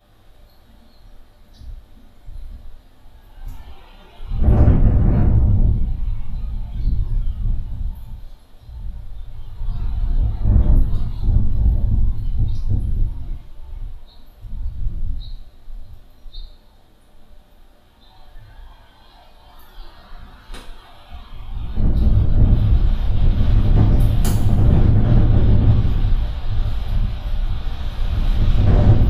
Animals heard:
Hawaii Amakihi, House Finch